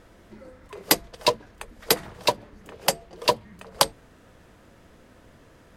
session 3 LBFR Mardoché & Melvin [7]
Here are the recordings after a hunting sounds made in all the school. Trying to find the source of the sound, the place where it was recorded...
rennes, labinquenais, sonicsnaps, france